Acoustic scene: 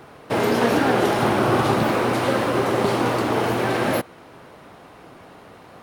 subway station